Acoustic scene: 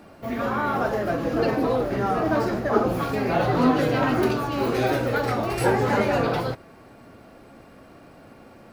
restaurant